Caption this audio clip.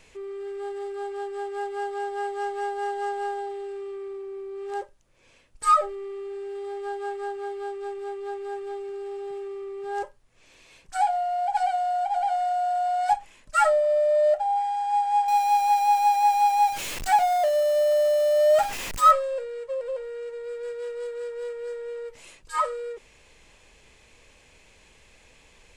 This style of flute playing is probably what you think of when you think of the Native American Flute. This sound file is WITHOUT echo so you can add your own to your liking. When you overblow, the sound jumps up one octive higher. This flute was crafted in the key of G and is made from western red cedar which produces a very mellow sound.
g, native-american-flute, cedar, overblowing